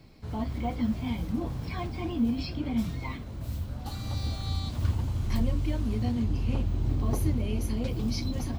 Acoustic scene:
bus